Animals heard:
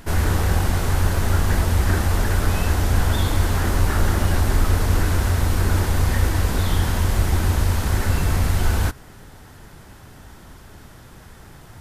Blue-headed Vireo, Hermit Thrush, Red-breasted Nuthatch